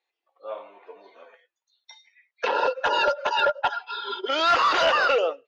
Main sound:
cough